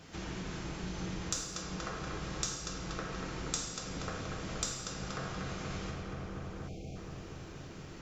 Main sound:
valve